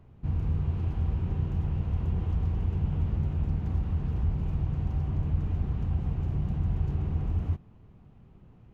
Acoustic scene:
car